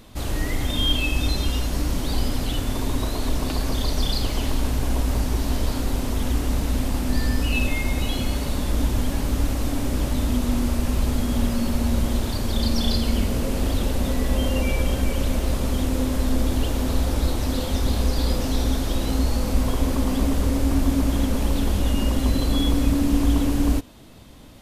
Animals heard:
Eastern Wood pewee, Hermit Thrush, Mourning Warbler, Ovenbird, Red-eyed Vireo